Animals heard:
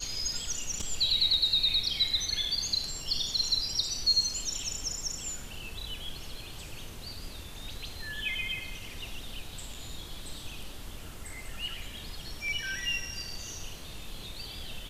Black-throated Green Warbler, Eastern Wood pewee, Red-eyed Vireo, Swainson's Thrush, Veery, Winter Wren, Wood Thrush